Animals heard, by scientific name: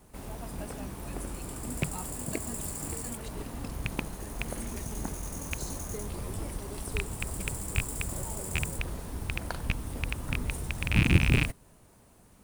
Chorthippus biguttulus